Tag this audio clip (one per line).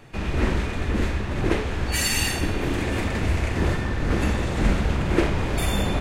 locomotive
train
metallic
metal
cityscape
field-recording